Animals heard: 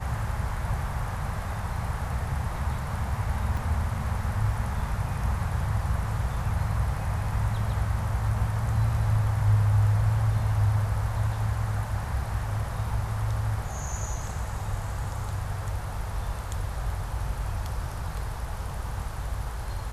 Blue-winged Warbler